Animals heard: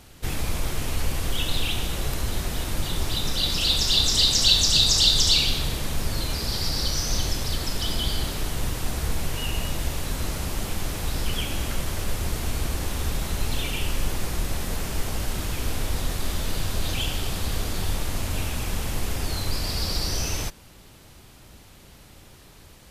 Black-throated Blue Warbler, Ovenbird, Red-eyed Vireo